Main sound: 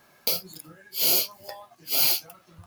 sniff